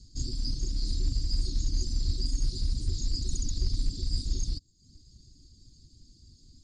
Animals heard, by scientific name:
Boana faber, Leptodactylus notoaktites